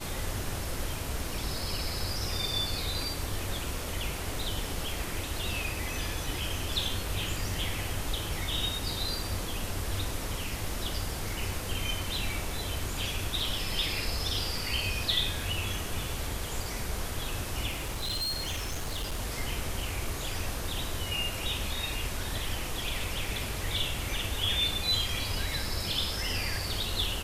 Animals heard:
Black-headed Grosbeak, Hermit Thrush, Hermit Warbler, Orange-crowned Warbler, Pacific-slope Flycatcher